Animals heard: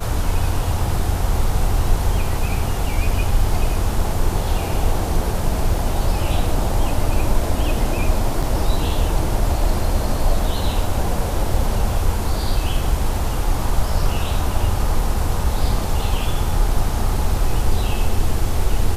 American Robin, Red-eyed Vireo